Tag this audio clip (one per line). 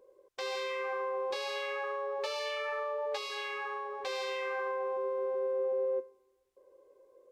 blackout
movie
film
video
game
video-game
animation